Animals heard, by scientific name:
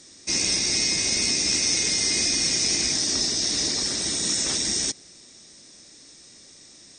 Psaltoda plaga